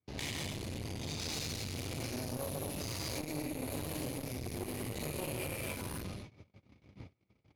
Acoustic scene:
restaurant